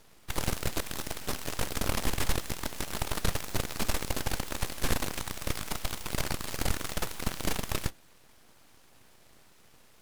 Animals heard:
Black-throated Green Warbler